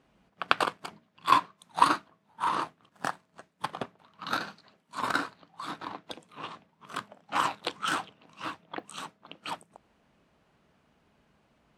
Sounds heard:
chewing and mastication